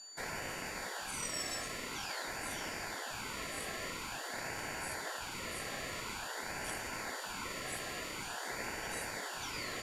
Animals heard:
Rufous-collared Sparrow, unidentified bird